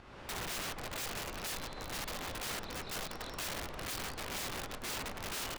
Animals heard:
Dusky Flycatcher, MacGillivray's Warbler, Mountain Chickadee, White-crowned Sparrow